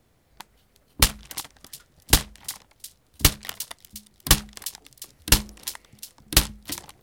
Mysounds LG-FR Ewan- measuring instrument and plastic bag
CityRings, France, Rennes